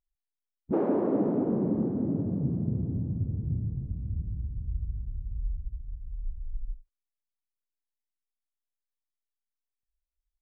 Sound of a bomb obtained using noise and a bandpass filter
bomb, filter, LCS-13, noise, refugee, war